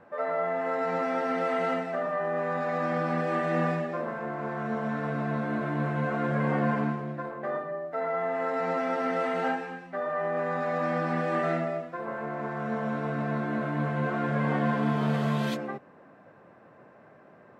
Short tune I made while messing around with music for podcasting. All made in ProTools.
Loop, mood, Ambient